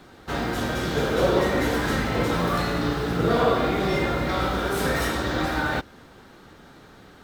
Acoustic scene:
cafe